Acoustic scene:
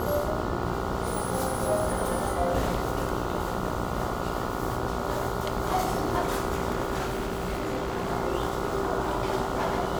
restaurant